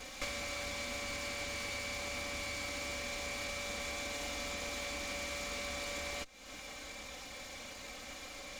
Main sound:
pump